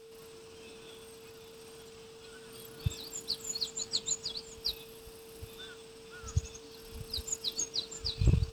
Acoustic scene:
park